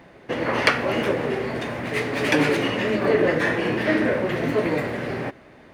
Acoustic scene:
restaurant